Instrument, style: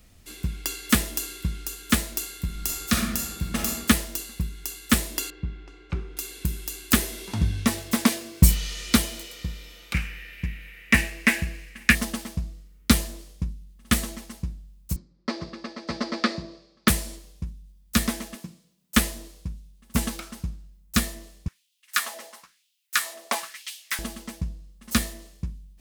drum kit, dance